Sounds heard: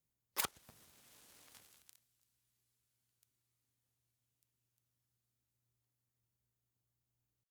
fire